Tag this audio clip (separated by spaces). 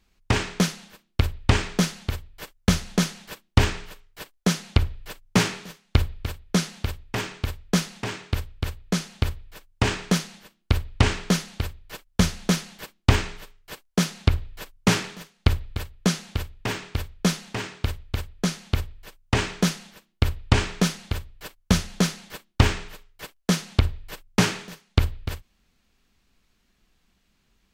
glitch percussive Alesis